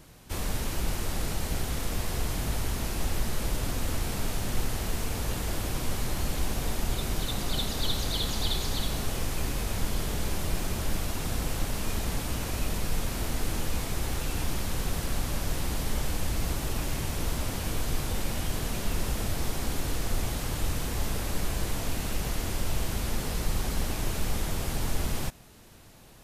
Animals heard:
Ovenbird